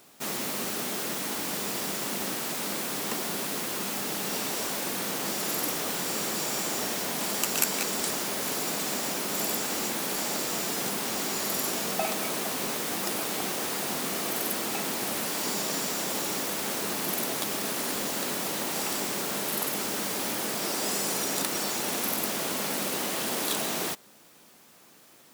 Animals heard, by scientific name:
Pachytrachis gracilis